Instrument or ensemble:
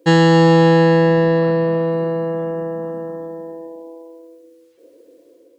harpsichord